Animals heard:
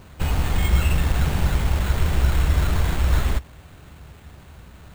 American Crow, Hermit Thrush, Ovenbird